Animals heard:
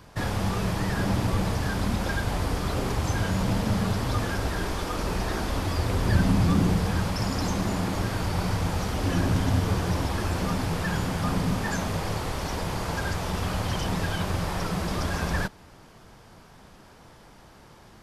Gray-cowled Wood-Rail